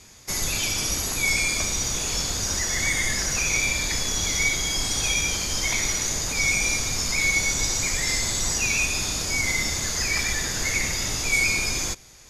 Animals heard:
Amazonian Barred-Woodcreeper, Amazonian Grosbeak, White-necked Thrush